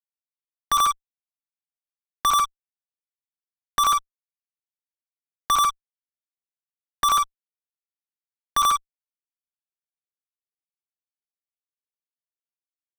scanner blip
This is almost identical to a scanner sound on one of my sound effects CDs. I matched the pitch and wave shape using the FM synth and various tools in Sound Forge 8. I started with a .06 second sine wave at 1.2Hz - dropped it a bit.